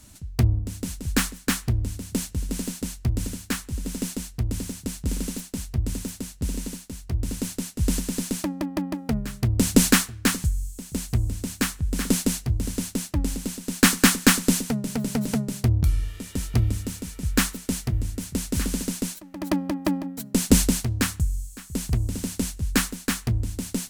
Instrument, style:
drum kit, latin